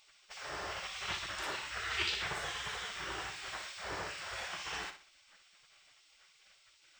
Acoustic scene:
cafe